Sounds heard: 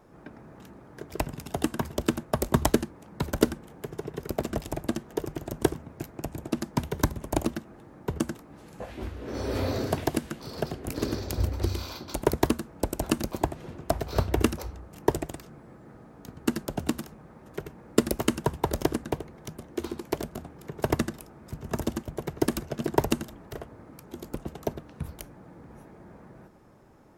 keyboard typing